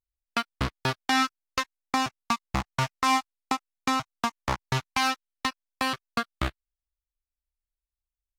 Groove 5-Audio
Made in Ableton with various synths and effects. groove synth fat layer beat phat 124bpm
5, clean, club, dance, groove, hard, loop, loud, pearcing